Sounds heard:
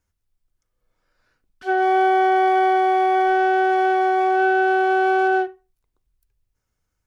wind instrument and woodwind instrument, musical instrument, music